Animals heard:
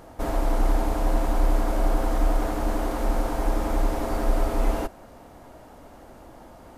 Red-winged Blackbird